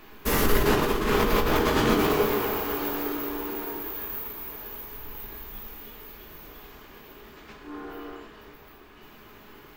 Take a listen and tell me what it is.
Long Freight Train - May 7, 2014
A recording of an Amtrak train going through Cornelia near downtown at 6:00 AM. Goes by pretty quickly.
Transportation, Travel, Public, Countryside, quick, fast